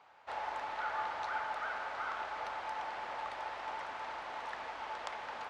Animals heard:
American Crow